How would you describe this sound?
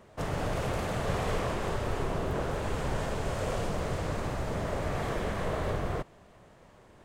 Ambisonics (surround) field recording at Polleide at the Sotra Island west of Bergen, Norway, on Christmas Day 2011 as the hurricane Dagmar is approaching. The epicenter of the hurricane hit the coast further north causing substantial damages.
This file has been uploaded in three versions: 4-channel ambisonic B-format, binaural decoding using KEMAR HRTF, and a regular stereo decoding. This is the stereo version.
Equipment: SoundField SPS200, Tascam DR640. Decoding is done using the Harpex plugin.